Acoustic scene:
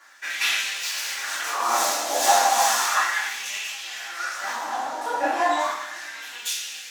crowded indoor